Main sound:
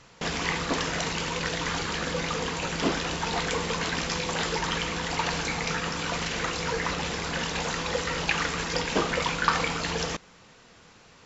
pump